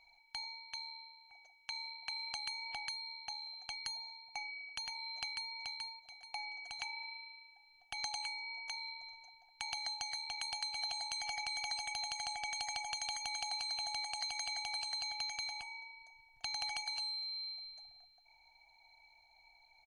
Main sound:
cowbell